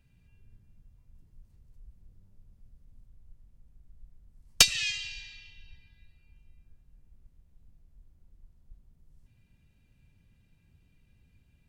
Pipe Reverb
Various claps, hits, sticks and stones recorded into the end of a short 10m length of heavy plastic pipe that was being laid down on my local beach. Recorded using a Zoom H2 - compiled an edited to remove additional noise. Could be useful for sound-effects or convolution reverb.
reverb, sound-effect, hit, pipe, clap, phase, plastic, flange, echo